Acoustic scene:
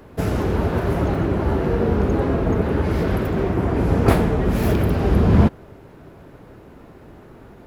crowded indoor